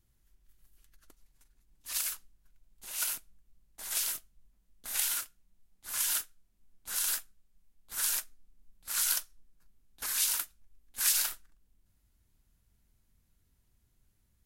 Sandpapir TBB
Using sand paper on wooden surface
sand-paper, polishing